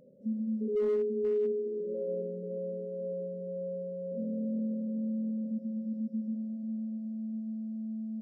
A quiet 30 second track that in some place has a short
motif or melody. Beginning with a 90 second sine wave,
and the wave was repeated, each time the repeated section
subjected to equalization shifts, in this case the Audacity
equalization module where I made modified the initial flat
equalization curve. Different from the multi-band EQ, the
changes are made manually. Followed by changes of pitch,
and also the comb filter which changes the length of
band separation. The last portion of the track has been
harmonically modified. The whole 90 second track was
made of copied or repeated sections and then
has been sized down to 30 seconds by increasing tempo--
shortening the track from beginning to end.